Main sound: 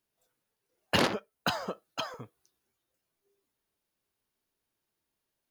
cough